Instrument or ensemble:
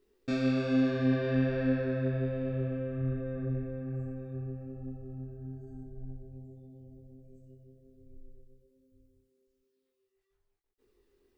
harpsichord